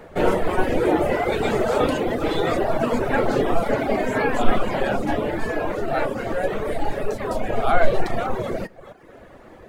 Generic Crowd Background Noise
Just a large group of people talking in an amphitheater after a wedding ceremony, recorded with an H4N. I really liked the acoustics and felt like it would work well for background sound.
If you feel like saying "thanks" by sending a few dollars my way you can definitely do that!